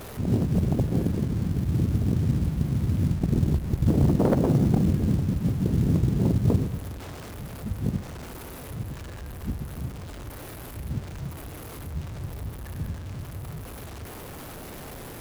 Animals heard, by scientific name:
Telmapsalta hackeri